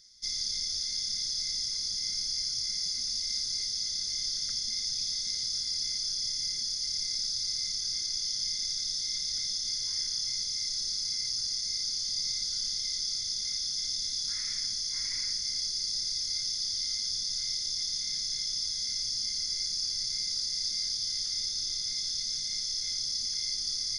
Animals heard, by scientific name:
Boana albopunctata